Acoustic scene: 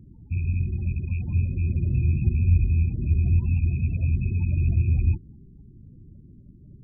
car